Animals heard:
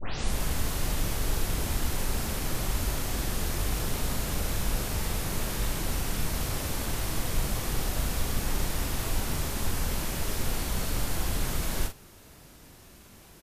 Black-throated Green Warbler